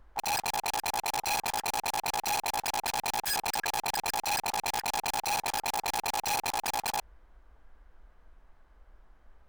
This sound is the result of overlaying a lot of fast click-tracks, in order to create a "wall of sound". I wanted it to sound like an old-timey science-fiction background, in which you'd hear computers churning out random things, made to sound and look as cold as possible.
12 very fast click-tracks (300bpm, 20 beats per mesure, each click is 10 milliseconds, and the sound used is a "ping") + 1 slow click-track (60bpm so 1 beat per second, 4 beats per mesure to give it a musical undertone, each click is 100 milliseconds and the sound is still a "ping") were overlayed with random delays: you can identify the pattern, but it doesn't sound regular.
Made using only Audacity.